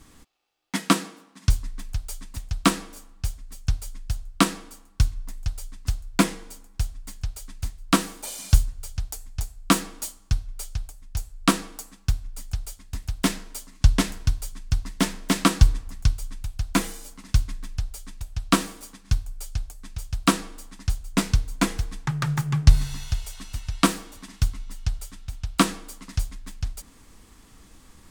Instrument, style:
drum kit, rock